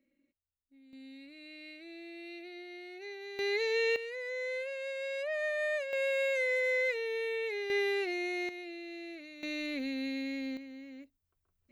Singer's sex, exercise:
female, scales